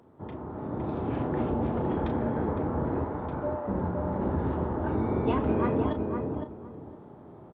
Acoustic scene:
car